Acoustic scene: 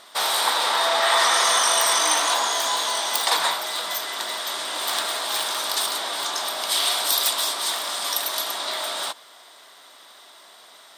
subway